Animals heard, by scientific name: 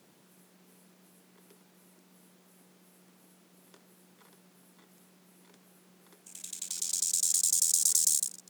Chorthippus eisentrauti